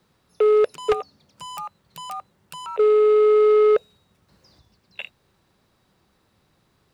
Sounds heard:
telephone, alarm